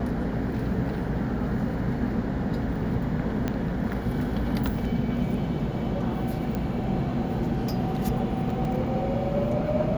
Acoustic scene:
subway station